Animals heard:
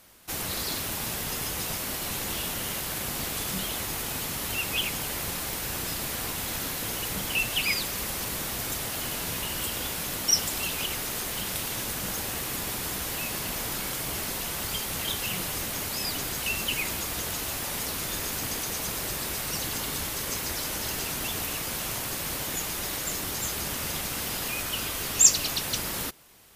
Common Bulbul, Speckled Mousebird